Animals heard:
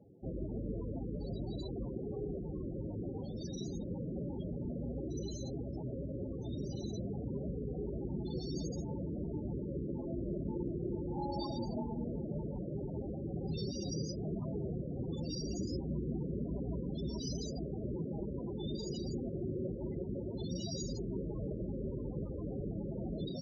unidentified bird